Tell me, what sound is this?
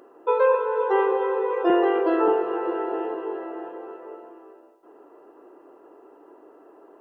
2 Dramatic Piano Piano Piano
A pretty good, short, piano line I made up one day. Sounds quite dramatic. Reverberated. It sounds solemn and lonely.
chill, chillout, dramatic, mellow, new-age, piano